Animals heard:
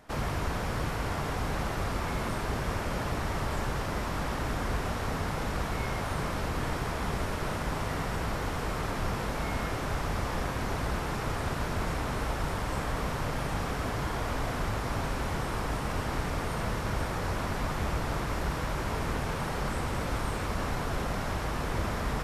Yellow-backed Oriole